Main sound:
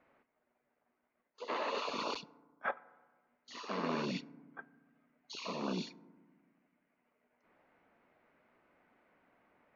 sniff